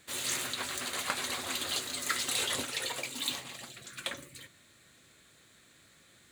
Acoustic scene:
kitchen